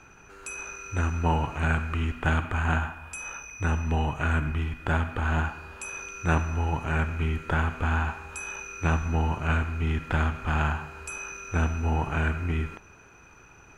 bell-short
Me chanting Namo Amitabha with bell between chants.